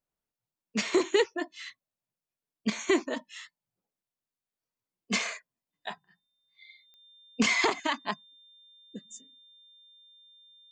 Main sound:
laughter